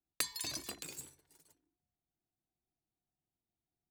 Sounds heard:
shatter, glass